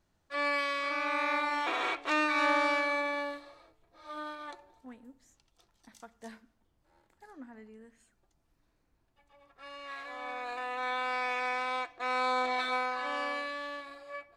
I recorded as 2 females and myself took turns playing and torturing a violin.
bowed, improvized, violin